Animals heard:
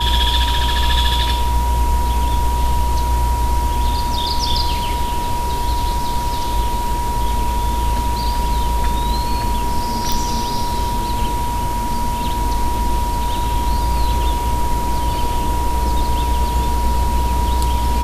Chestnut-sided Warbler, Eastern Wood pewee, Hairy Woodpecker, Mourning Warbler, Ovenbird, Red-eyed Vireo